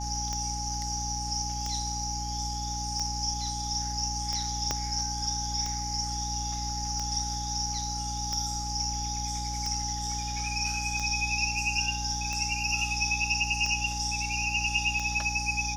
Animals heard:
Collared Trogon, Gray Antbird, Little Tinamou, Straight-billed Woodcreeper, Thrush-like Wren